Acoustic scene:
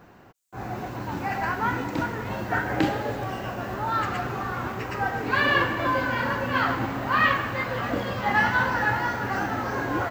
park